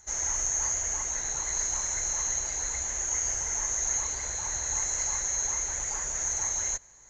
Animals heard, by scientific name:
Leptodactylus notoaktites